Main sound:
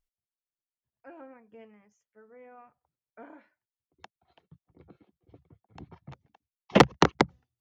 sigh